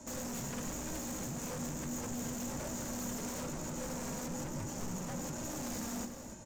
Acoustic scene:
cafe